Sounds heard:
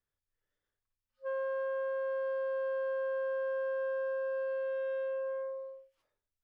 wind instrument and woodwind instrument, musical instrument, music